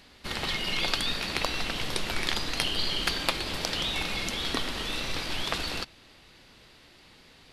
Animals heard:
Apapane, Iiwi